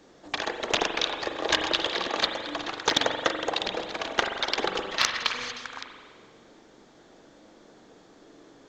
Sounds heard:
typing, domestic sounds and home sounds